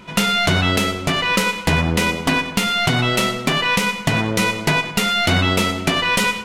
Funny background loop
You can use this loop for any of your needs. Enjoy. Created in JummBox/BeepBox.
funny, synth, ambient, dance, sample, atmosphere, music, electronic, melody, ambience, background, electro, rhythmic, game, soundtrack, loop